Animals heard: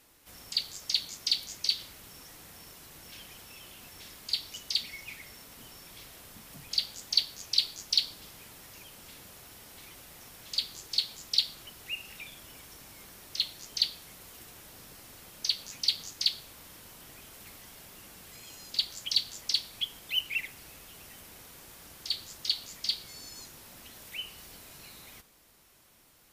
Common Bulbul, Gray-backed Camaroptera